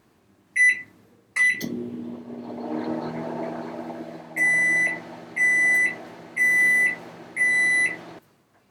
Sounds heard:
microwave oven, domestic sounds and home sounds